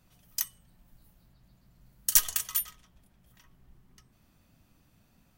Sounds of a metal outdoor gate latch opening and closing